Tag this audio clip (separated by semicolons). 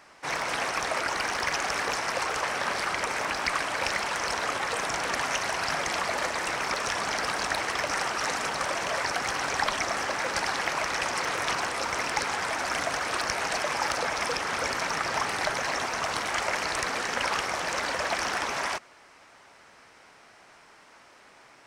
river; shallow; stream; traffick